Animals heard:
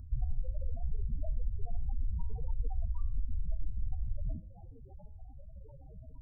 Ovenbird